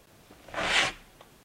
Swipe/Scrape
Metallic, Scrape, Swipe